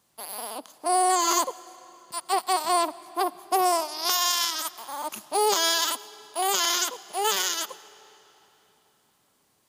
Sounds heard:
crying and sobbing, human voice